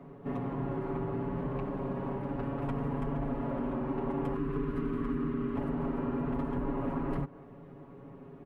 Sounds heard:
accelerating and revving and vroom, engine